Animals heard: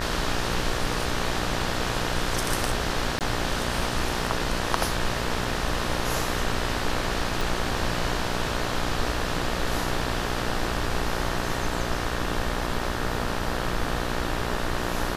American Redstart